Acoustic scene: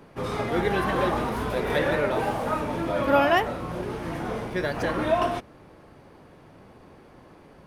restaurant